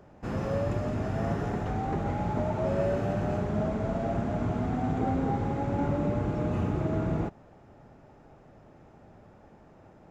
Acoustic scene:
subway